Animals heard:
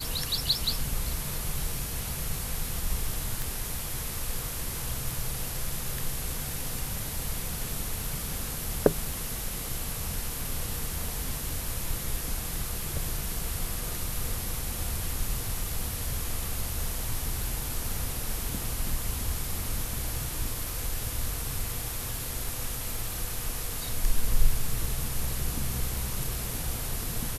Hawaii Amakihi